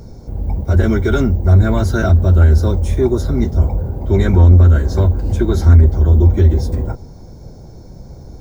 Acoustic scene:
car